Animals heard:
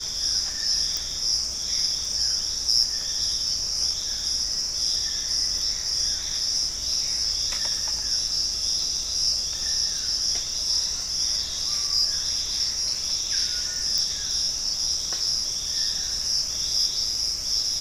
Black-faced Antthrush, Black-spotted Bare-eye, Dusky-throated Antshrike, Gray Antbird, Hauxwell's Thrush, Piratic Flycatcher, Screaming Piha